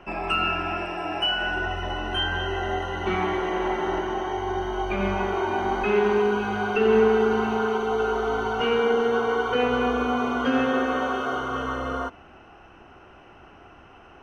Suspense, Tension, Crescente
Som gravado no F.L Studio para cenas de suspense crescente.